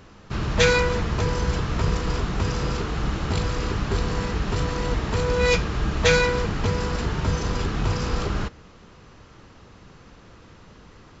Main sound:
slide rail